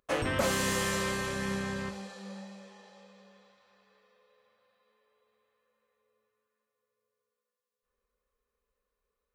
Success Jingle
Jingle indicating success. C Major
Jingle, Stinger, Success, Win